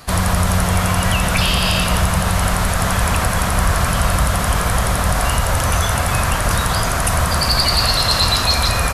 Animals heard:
Red-winged Blackbird